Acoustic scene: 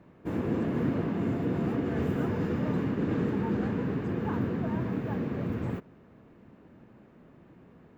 subway